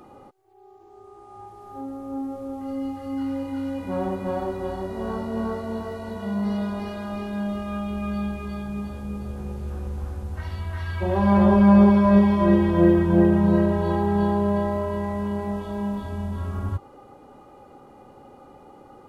Ds.ItaloW.TrumpeterGirl.3
processed, sound, zoomh4